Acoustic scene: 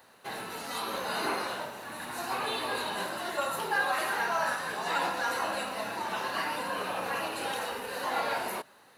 cafe